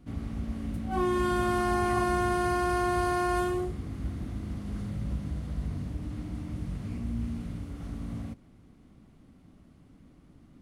Train riding (inside)
Train running somewhere between Kudowa Zdrój and Wrocław (Poland),
Some nice train sounds from inside.
Recorded with Lenovo p2 smartphone.